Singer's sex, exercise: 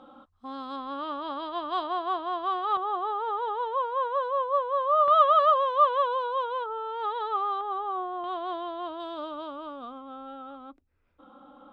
female, scales